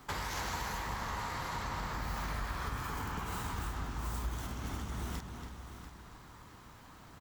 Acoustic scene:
street